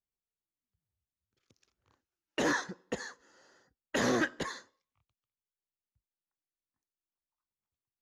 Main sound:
cough